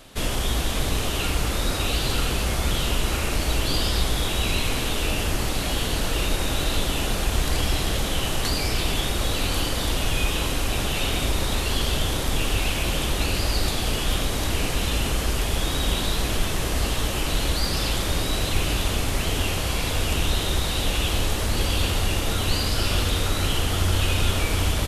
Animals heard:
Eastern Wood-Pewee, Red-eyed Vireo, unidentified bird